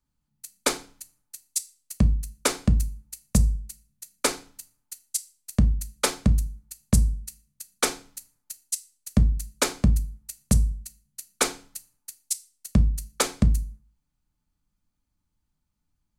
postdubstep-loop1
This is a Post-Dubstep loop I put together in Renoise at 134.
garage, loops, 909, tracker, future, renoise, future-garage, 808, post-dubstep, dubstep